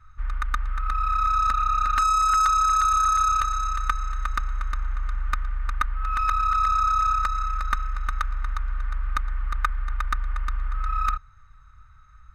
scaryscape thrillfeedcussions
a collection of sinister, granular synthesized sounds, designed to be used in a cinematic way.
movie, fear, creepy, bakground, film, alien, mutant, lab, criminal, illbient, abstract, feedback, cinematic, dark, ambience, experiment, monster, pad, horror, granular, drama, bad, ambient, percussion, atmosphere, filter, noise, effect, electro, drone